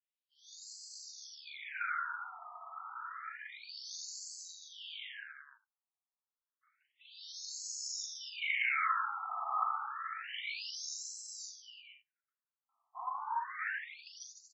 Misc Zombie
creepy, ghost, horror, monster, scary, spooky, undead, yelling, zombie